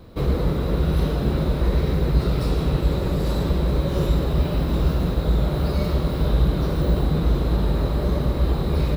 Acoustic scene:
subway station